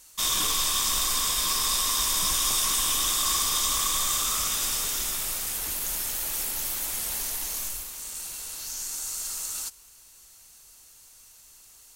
ACC being thrown in water: This is a multi-purpose sound. Created by throwing an ACC tablet into water, clear bubbles can be heard. A strong fizzing sound is very prominent. It sounds like champagne being poured if you would listen to it closely, or a fizzy drink, even champagne. The bubbly sound of this effect gives it it's character. Recorded with the Zoom H6, Rode NTG.
OWI, fizzy, drinks, potion, chemical, carbonated, fizz, bubbles, bubbling, champagne